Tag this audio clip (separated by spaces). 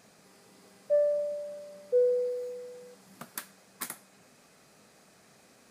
A320 airbus airplane belt cabin chime ding field-recording interphone seat seatbelt sign